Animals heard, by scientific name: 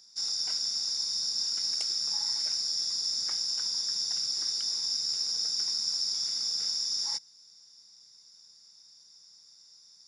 Boana albopunctata